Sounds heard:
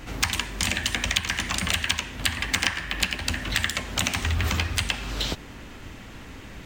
keyboard typing